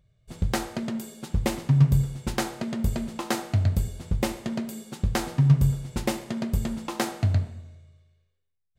Made in FL 10 using FPC kit